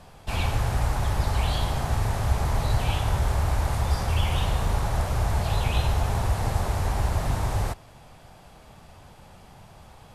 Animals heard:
Red-eyed Vireo